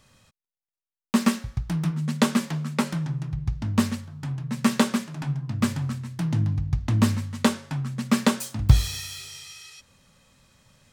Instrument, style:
drum kit, pop